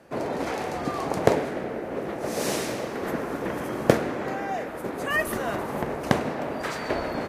Happy New Year!
Midnight recording from the streets of Neukölln, Berlin, on New Years Day 2009. In Germany, this is the one day of the year when members of the general public are allowed to set off fireworks. Echoes of bombs and fusillades ring out across the city, while clouds of smoke tumble menacingly through the streets. Close by, a peaceful child sets off sparklers, and is astonished by the display. In the morning, the streets are littered with their remnants -- charred bits of paper, streaks of red ash.
Recorded with an Edirol R-09.
From a contemporaneous news report:
"Clashes in three German cities marred New Year celebrations, with police facing their toughest challenge from a crowd of mostly young revellers in the capital Berlin in the small hours of yesterday.
One small breakaway group from that crowd, which numbered 1,000 at the peak, tried to fire a skyrocket inside a police station and invade it, police spokesman Frank Millert said.